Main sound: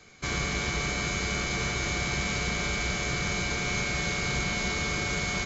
pump